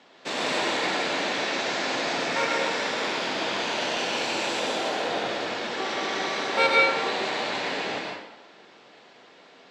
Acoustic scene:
street